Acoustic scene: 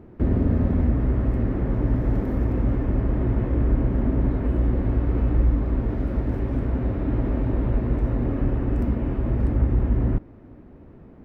car